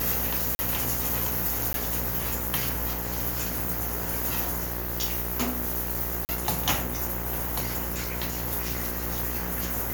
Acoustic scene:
restroom